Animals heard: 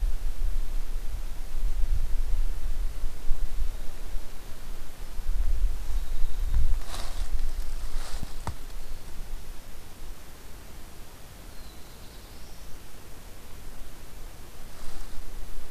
Black-throated Blue Warbler